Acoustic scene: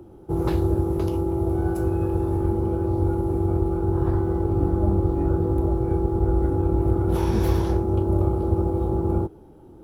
bus